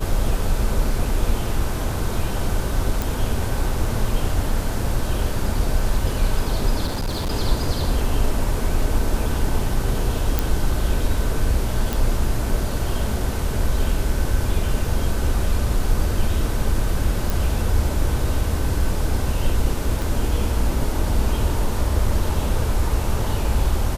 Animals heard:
Ovenbird, Red-eyed Vireo